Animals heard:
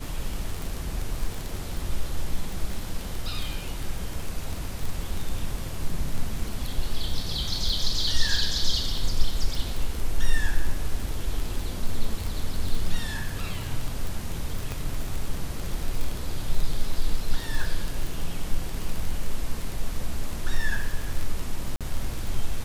Blue Jay, Ovenbird, Yellow-bellied Sapsucker